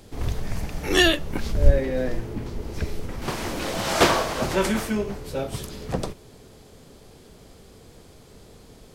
Foosball sounds
Recording of a classic Portuguese foosball table. Various individual samples, hits and ball rolling. Recorded with an H2.
foosball, leaden, matraquilhos, matrecos, mesa, portuguese, table, table-football